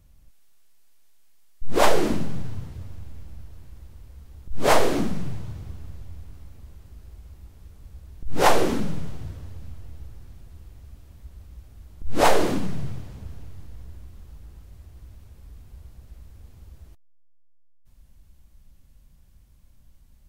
f Synth Whoosh 23
whooshes whoosh swoosh Gust
Gust, swoosh, whoosh, whooshes